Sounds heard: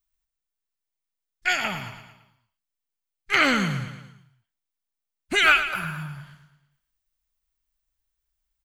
human voice